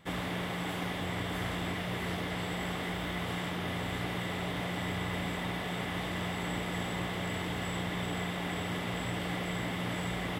night ambience at home
soundscape, night, noise, field-recording